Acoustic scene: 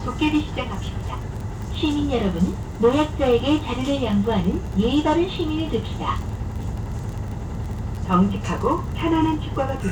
bus